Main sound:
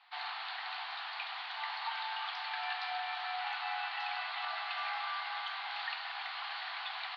pump